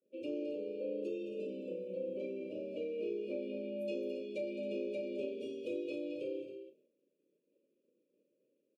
Practice Files from one day of Piano Practice (140502)
Piano, Logging, Practice